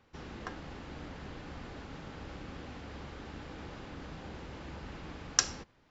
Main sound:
valve